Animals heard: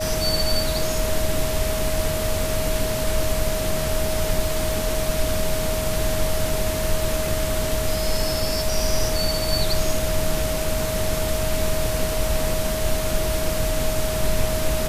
Black-throated Green Warbler